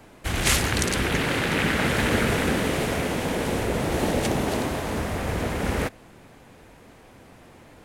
waves on shingle beach
waves making shingles roll, recorded with H4n